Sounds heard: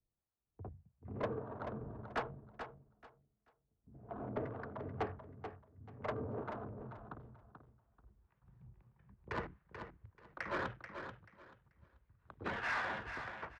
wardrobe drawer open close